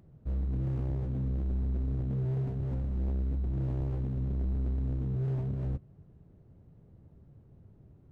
weird synth sound effect for intro or video game
ambient, bass, fun, intro, loop, low, new-age, synthesized, weird